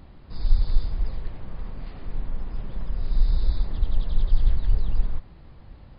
OCELLS ALS ARBRES
son ocells en els arbres cantant
park, field-recording, deltasona, trees, fondo, el-prat, peixo, del, birds